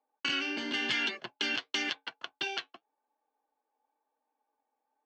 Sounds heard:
electric guitar, guitar, plucked string instrument, musical instrument, music